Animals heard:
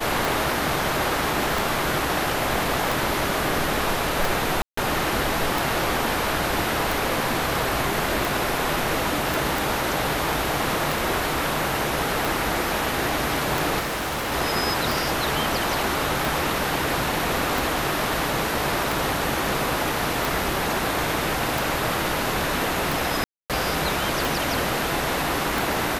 White-crowned Sparrow